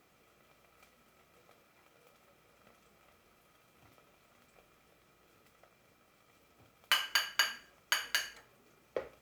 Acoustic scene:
kitchen